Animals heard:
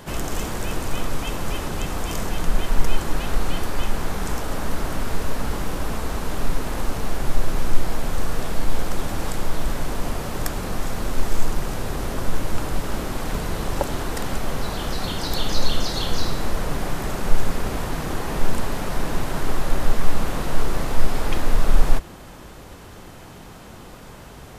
Ovenbird, Red-breasted Nuthatch